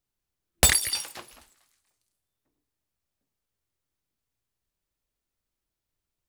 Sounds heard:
shatter, glass